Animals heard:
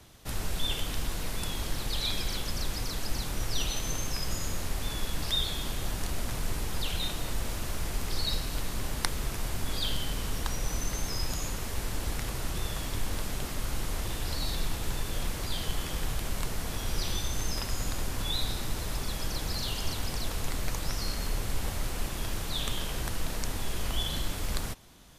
Black-throated Green Warbler, Blue Jay, Blue-headed Vireo, Ovenbird